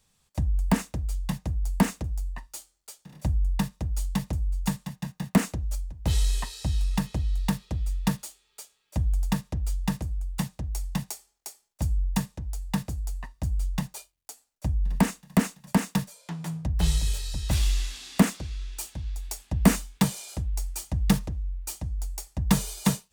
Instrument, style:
drum kit, neworleans